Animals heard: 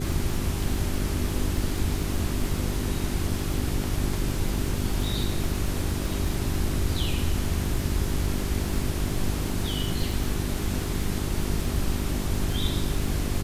Black-capped Chickadee, Blue-headed Vireo